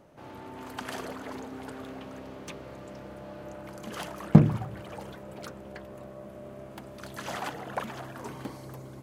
Paddle In Rowboat
recorded at Schuyler Lake near Minden, Ontario
recorded on a SONY PCM D50 in XY pattern